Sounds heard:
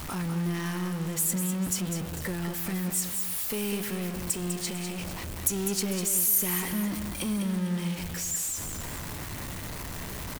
female speech and woman speaking, speech, human voice